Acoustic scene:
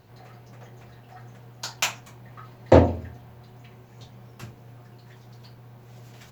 restroom